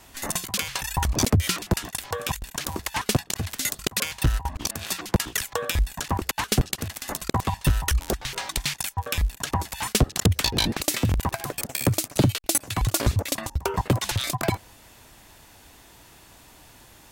An old sample created with a tool I developed with Max/MSP called "Smooth Otter"
digital, grains, granular, noisy